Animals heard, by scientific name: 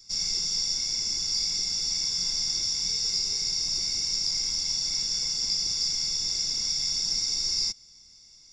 Dendropsophus cruzi